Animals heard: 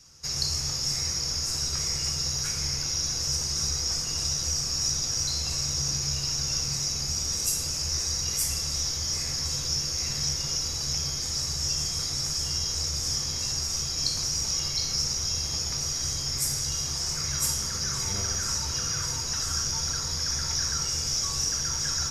Gray Antbird, Hauxwell's Thrush, Thrush-like Wren